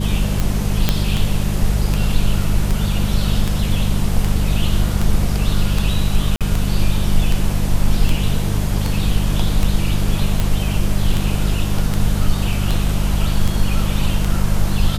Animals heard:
Red-eyed Vireo